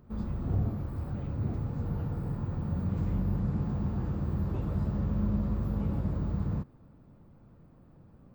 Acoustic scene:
bus